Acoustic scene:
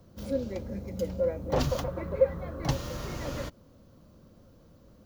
car